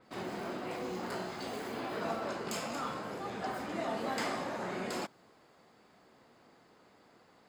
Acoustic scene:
restaurant